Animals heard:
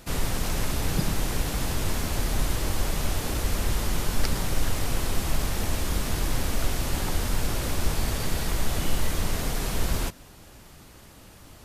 Black-throated Green Warbler